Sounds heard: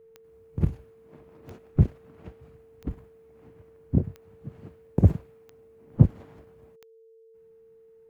walk and footsteps